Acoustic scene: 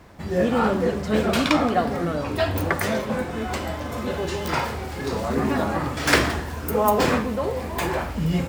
restaurant